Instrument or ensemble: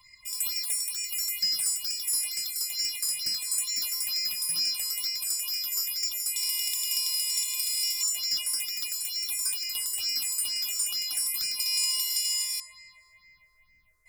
triangles